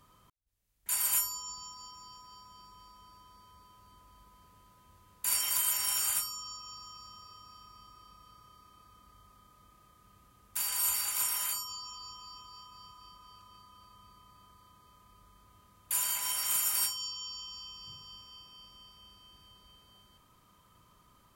Vanha 1940-luvun malli. Puhelin soi, pirisee huoneessa. Luuri ylös ja alas.
Paikka/Place: Suomi / Finland / Helsinki
Aika/Date: 08.12.1982